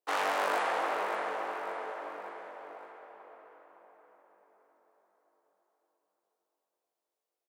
Entirely made with a synth and post-processing fx.
cinematic, sfx, sound-design, scary, dramatic